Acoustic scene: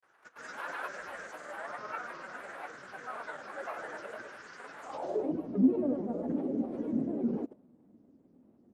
crowded indoor